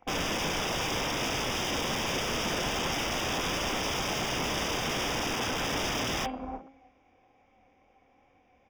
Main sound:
fan